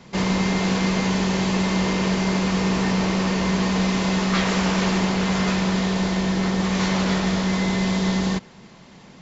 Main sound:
pump